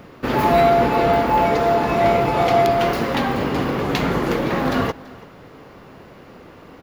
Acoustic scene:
subway station